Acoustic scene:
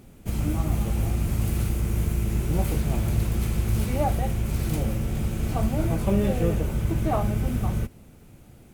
bus